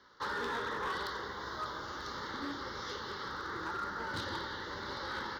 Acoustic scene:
park